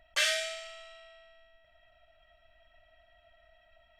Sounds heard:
gong, percussion, musical instrument, music